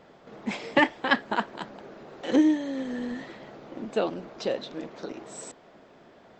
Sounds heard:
laughter, human voice